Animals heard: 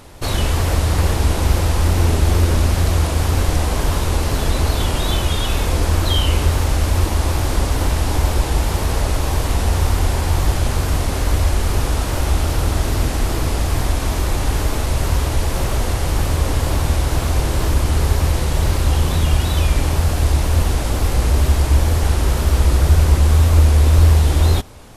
Veery, Yellow-throated Vireo